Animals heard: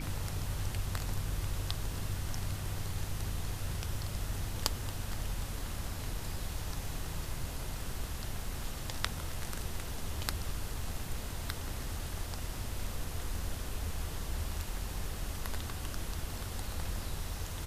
Black-throated Blue Warbler